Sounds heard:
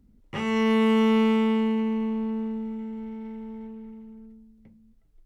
bowed string instrument, musical instrument, music